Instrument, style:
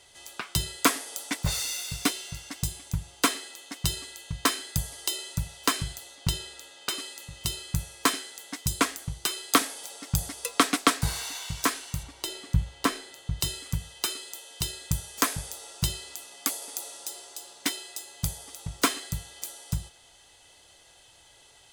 drum kit, funk